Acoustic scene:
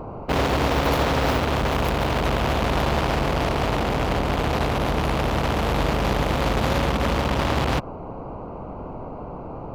street